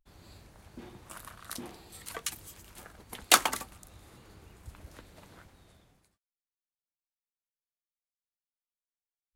Stacking Wood - light wood.